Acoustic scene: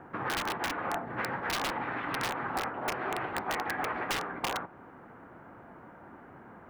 kitchen